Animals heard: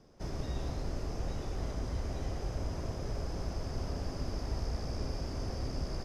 Blue Jay